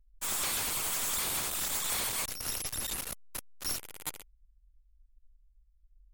Raw import of a non-audio binary file made with Audacity in Ubuntu Studio
distortion, binary, noise, electronic, loud, raw, random, extreme, file, glitches, glitchy, data, computer, harsh, glitch, digital